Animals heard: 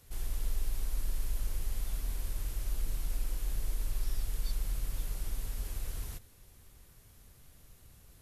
Hawaii Amakihi